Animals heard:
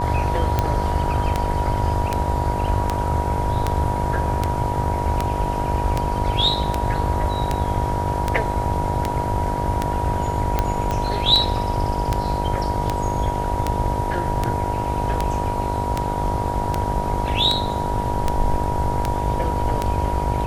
American Robin, Eastern Towhee, Song Sparrow